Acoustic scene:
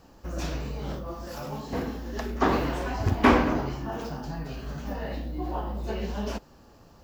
crowded indoor